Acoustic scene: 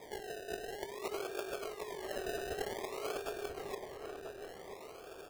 subway